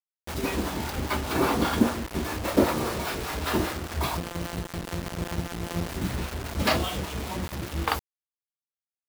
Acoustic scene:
restaurant